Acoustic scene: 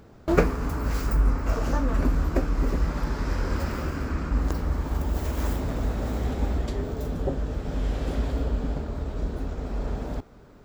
bus